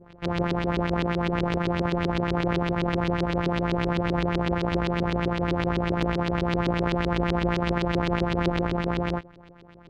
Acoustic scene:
subway